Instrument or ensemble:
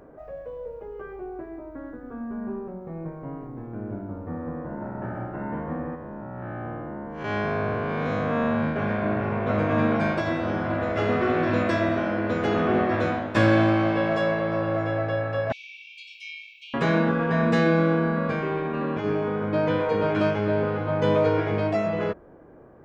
solo piano